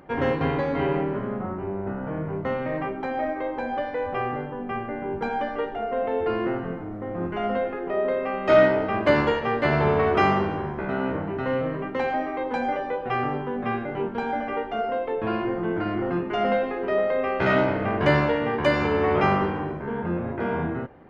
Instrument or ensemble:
solo piano